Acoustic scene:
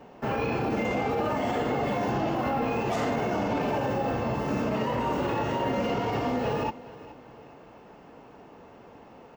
crowded indoor